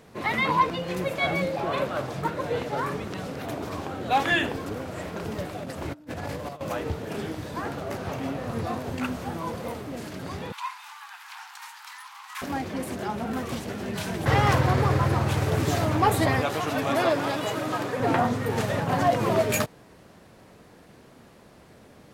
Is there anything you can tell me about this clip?
Souks Marrakesch 1
Atmosphere walking through she "Souks", the biggest market on the african kontinent.
Marokko, Marrakech, africa